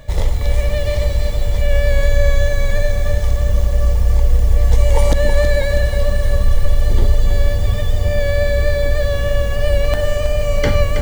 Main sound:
mosquito